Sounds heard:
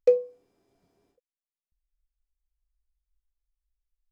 cowbell, bell